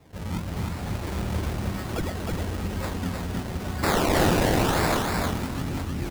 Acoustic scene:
bus